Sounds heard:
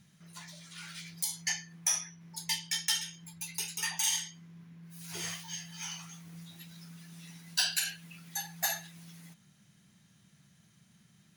cutlery dishes, microwave, running water